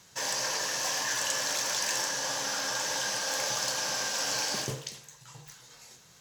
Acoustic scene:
restroom